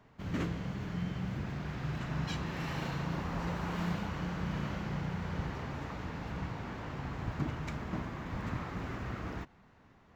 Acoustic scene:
street